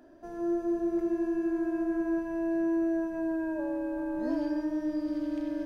Sudet ulvovat / Wolves howling, small pack, frost snapping
Pieni lauma susia ulvoo. Välillä pakkanen naksahtaa puissa.
Paikka/Place: Suomi / Finland / Ähtäri
Aika/Date: 21.04.1994
Wolf, Susi, Finnish-Broadcasting-Company, Suomi, Field-Recording, Wildlife, Wild-Animals, Finland, Soundfx, Yleisradio, Tehosteet, Animals, Yle